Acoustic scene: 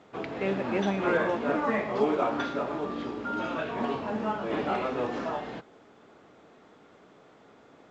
restaurant